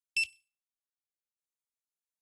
Store Scanner Beep
Background noise removed, normalized to zero, clip includes just the beep, and a light reverb applied to keep it from sounding too harsh.
Perfect as a foley for a scene with someone scanning items over a scanner at the cash register.
Thanks to bsumusictech for the original recording.
barcode, beep, scanner, store